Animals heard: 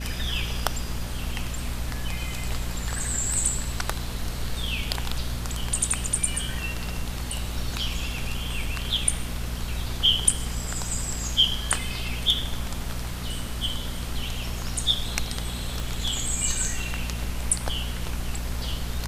Bay-breasted Warbler, Rose-breasted Grosbeak, Unknown Mammal, Veery, Wood Thrush, Yellow-rumped Warbler